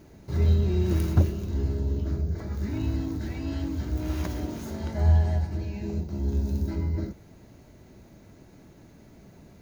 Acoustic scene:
car